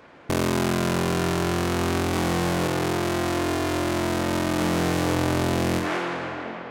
SemiQ leads 19.
This sound belongs to a mini pack sounds could be used for rave or nuerofunk genres